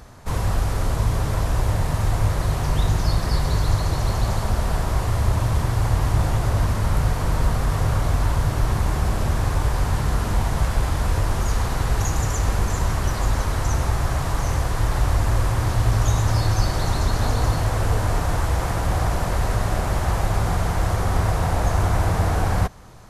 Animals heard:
American Goldfinch, Eastern Kingbird